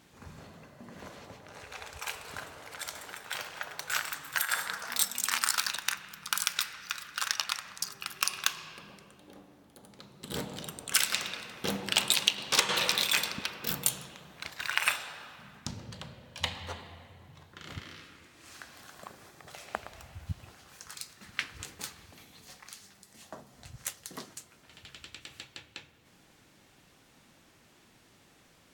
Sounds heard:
door open close, footsteps, keychain